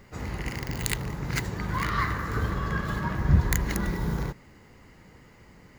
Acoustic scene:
residential area